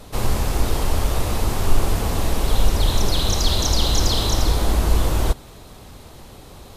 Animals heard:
Ovenbird